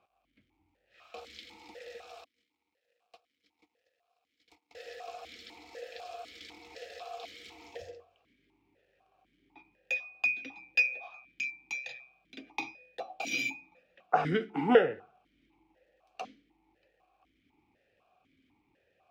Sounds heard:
cutlery dishes, light switch, running water